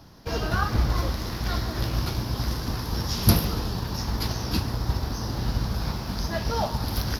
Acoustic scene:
park